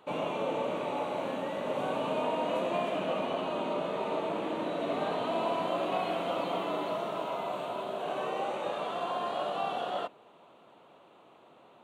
Sounds a bit like 2001?
Namely:
and also one of my own:
chorus, effect, human, sci-fi, soundeffect